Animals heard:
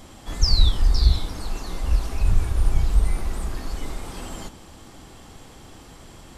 Rufous-collared Sparrow